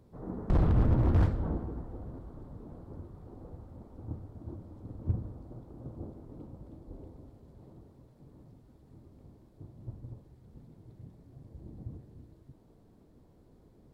8th of June, thunderstorm, Pécel. Biggest lightning! Recorded by MP3 player. It resonated everything!
weather, field-recording, thunderstorm, thunder, lightning